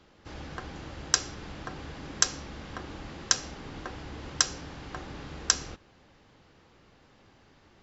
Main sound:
valve